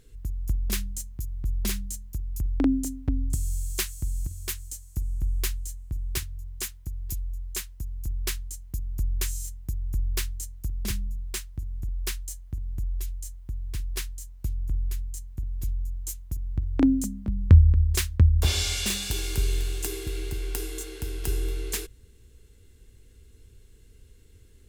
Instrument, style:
drum kit, latin